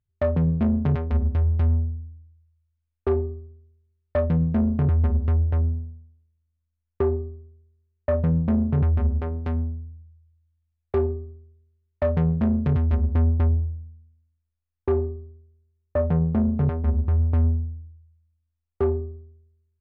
Some recordings using my modular synth (with Mungo W0 in the core)